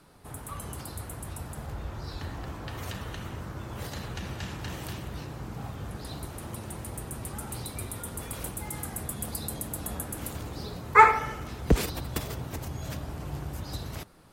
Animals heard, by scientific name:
Microcentrum rhombifolium